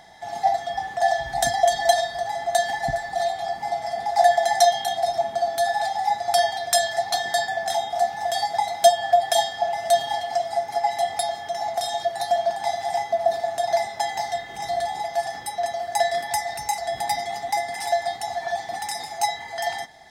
AMB - cowbells Mono
Recording of cowbells @ galician mountains,
Sennheiser 416 @ zoom h4n.
cow, nature, galicia, Ambience